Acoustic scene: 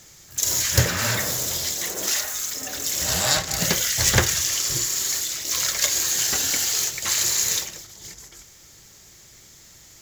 kitchen